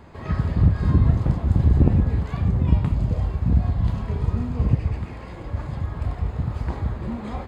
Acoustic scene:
residential area